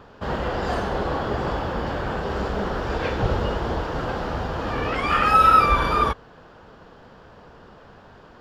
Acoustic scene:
residential area